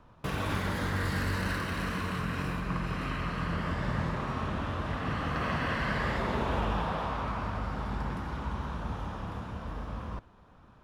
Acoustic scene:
street